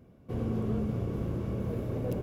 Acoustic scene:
subway